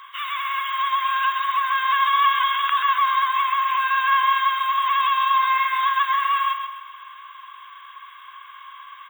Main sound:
mosquito